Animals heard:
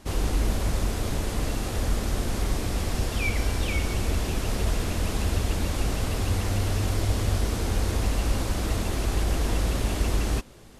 Baltimore Oriole, Great Crested Flycatcher